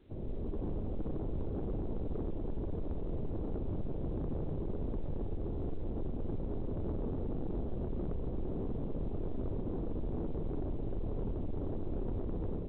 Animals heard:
Hermit Thrush